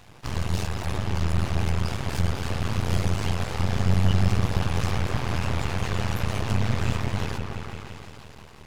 Panssarivaunut kadulla / Tanks on the street, tracks creaking
Panssarivaunut ajavat kadulla, telaketjut kitisevät.
Paikka/Place: Suomi / Finland / Hämeenlinna
Aika/Date: 1969
Tanks, Telaketjut, Tracks, Tehosteet, Finland, Suomi, Field-recording, Yle, Soundfx, Finnish-Broadcasting-Company, Yleisradio, Panssarivaunut